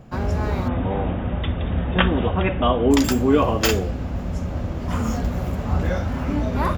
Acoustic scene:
restaurant